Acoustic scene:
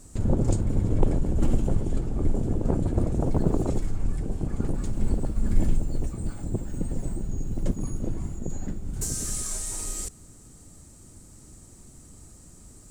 bus